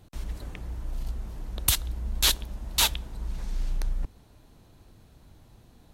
Spraying perfume in the air (three times)
Perfume, spray, spraying, scent